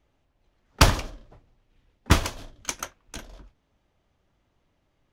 door metal screen door in trailer rv close hard slam or hit close various
rv, slam, trailer, hit, or, close, metal, door, hard, screen